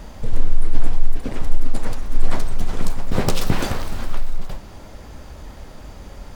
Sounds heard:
livestock and farm animals and working animals, animal